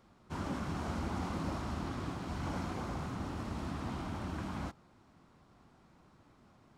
A boat accelerating out of the Marina with following waves hitting the embankment. Microphone positioned on an embankment in Hamford Water Nature Reserve, Essex, Uk. Recorded with a Zoom H6 MSH-6 stereo mic in winter (January)